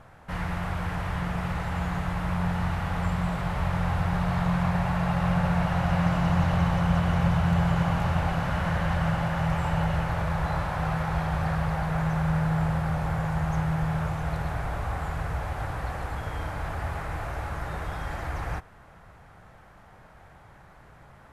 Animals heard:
American Goldfinch, Blue Jay, Northern Flicker, unidentified bird